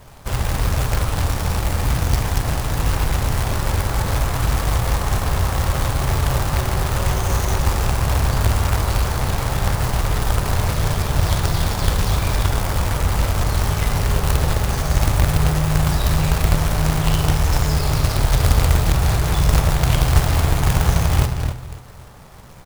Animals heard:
Gray Catbird, Ovenbird, Yellow Warbler